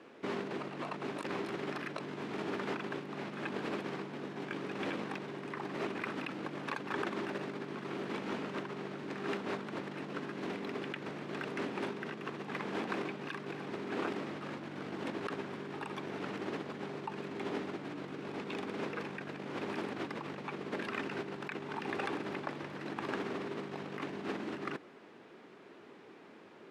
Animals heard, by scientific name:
Steropleurus brunnerii